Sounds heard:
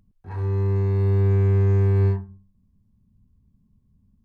bowed string instrument, musical instrument, music